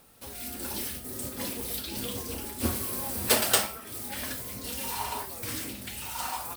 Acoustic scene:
kitchen